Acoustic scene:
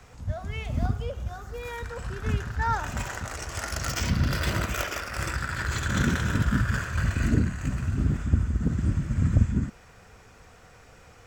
residential area